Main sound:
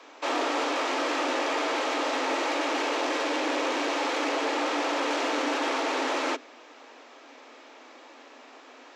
fan